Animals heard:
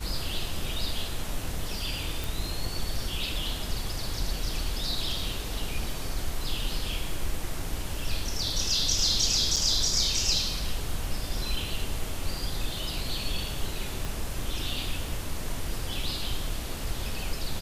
Eastern Wood pewee, Ovenbird, Red-eyed Vireo, Unknown